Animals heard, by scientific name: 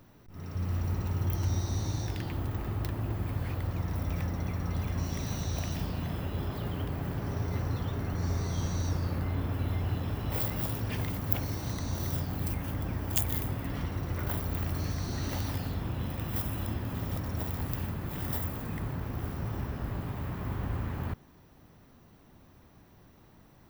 Magicicada cassini